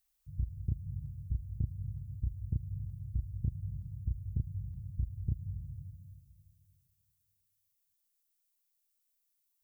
Heartbeat sfx w/ reverb
Modified heartbeat created in Ableton Live with an ambient reverb.
heart, heart-beat